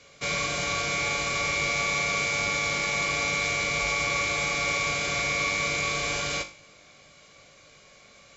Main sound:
pump